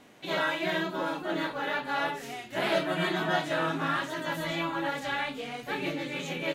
Field recording at Chemre Gompa Ladakh, India. Recorded by Sony PCM-D1.